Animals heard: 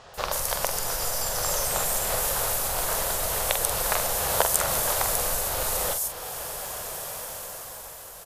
Blackburnian Warbler